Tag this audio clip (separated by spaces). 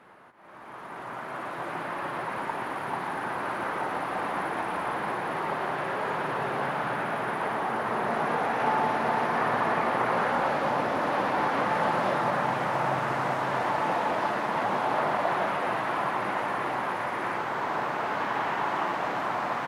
ambience Crickets field-recording R4 reed traffic wind